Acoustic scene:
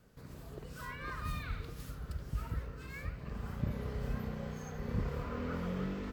residential area